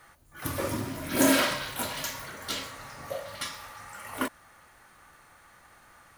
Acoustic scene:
restroom